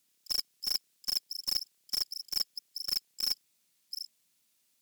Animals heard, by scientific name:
Gryllus campestris